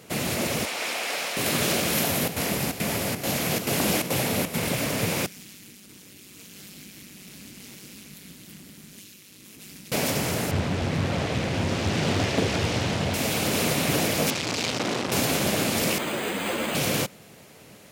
The sea recorded in Thailand, around Rayong at night. Peaceful waves lapping against the shore, mild wind every so often.